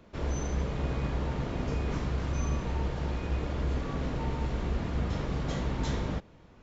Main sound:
fan